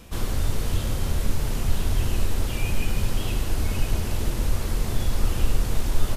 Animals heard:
American Robin, Red-eyed Vireo